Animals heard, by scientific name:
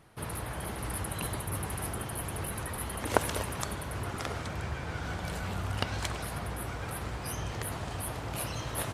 Clinopsalta autumna